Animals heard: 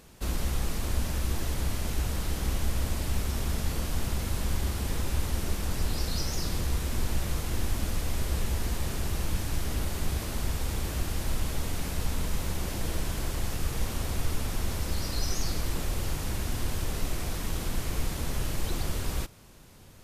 Magnolia Warbler, Red Crossbill